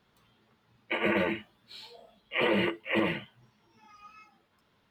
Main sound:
throat clearing